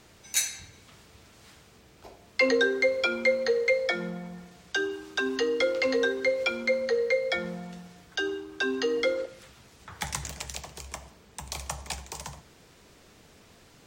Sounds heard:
cutlery dishes, keyboard typing, phone ringing